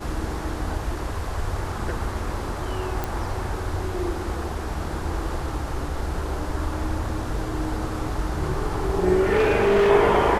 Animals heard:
unidentified bird